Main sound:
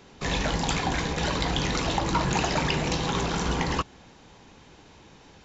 pump